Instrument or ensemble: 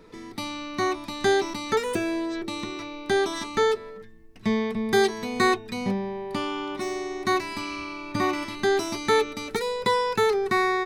acoustic guitar